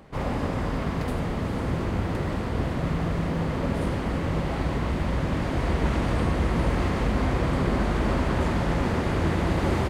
Calle 72 con 5ta - Vehiculos y voces
Grabación en la Calle 72 Kr 5ta Bogotá-Colombia
Sonidos de vehículos, transporte público y voces de peatones a las 07:16 a.m.
Field recording from Calle 72 Kr 5ta Bogotá - Colombia
Vehicles, public transport and pedestrians at 07:16 a.m
bogota, bus, field-recording, peatones, public-transport, voice